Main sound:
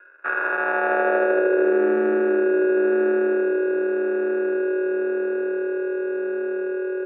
guitar